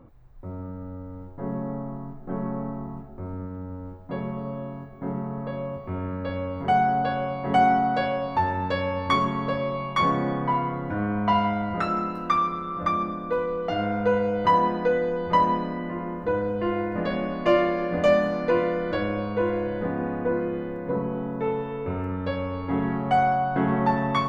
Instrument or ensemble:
solo piano